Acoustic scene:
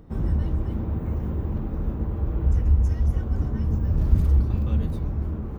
car